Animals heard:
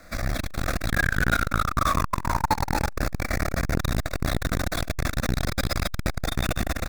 American Robin, Hermit Warbler